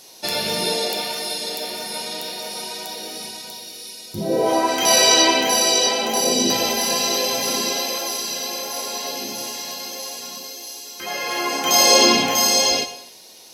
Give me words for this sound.
creepy backround noize
haloween, music, creepy, nozie, backround